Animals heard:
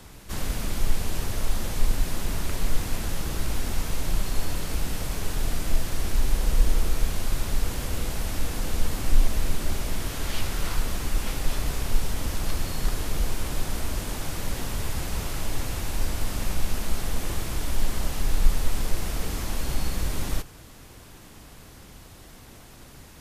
Black-throated Green Warbler